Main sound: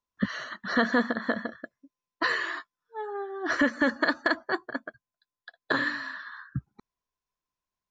laughter